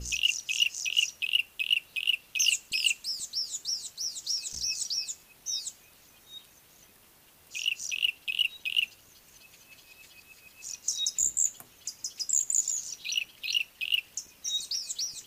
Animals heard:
Pygmy Batis, Red-fronted Prinia, Yellow-breasted Apalis